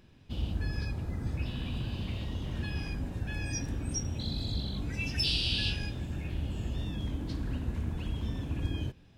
2023 Spring Birds (raw)
Recorded at the side of a lake on easter 2023. You can hear the wind rustling through the trees. Some background noises are audible, including passersby and what sounds like a camera shutter. Birds heard: Blue Jay, Red-winged Blackbird, Song Sparrow, Northern Flicker, Red-Bellied Woodpecker, Northern Cardinal, American Robin, Blue-Grey Gnatcatcher.
Primo EM172 Mic Capsules -> Zoom XYH-5 X/Y Mic Attachment Line In -> Zoom F1 Audio Recorder
ambience, ambient, atmosphere, birds, field-recording, morning, Primo-EM172, spring, wind, woodpecker, zoom-f1